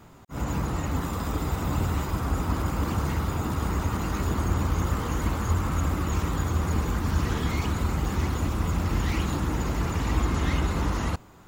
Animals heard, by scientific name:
Meimuna opalifera